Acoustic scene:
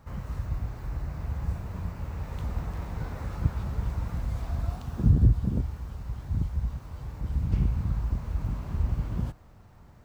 residential area